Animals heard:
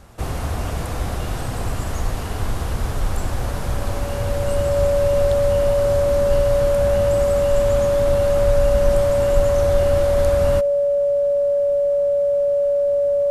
Black-capped Chickadee